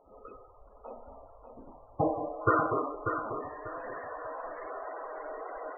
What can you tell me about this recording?
Cooking in the Kitchen.